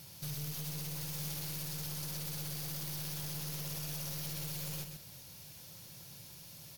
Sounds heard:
microwave, running water